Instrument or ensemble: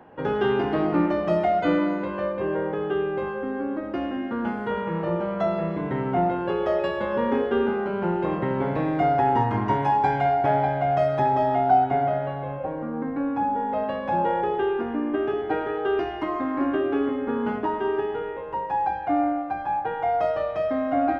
solo piano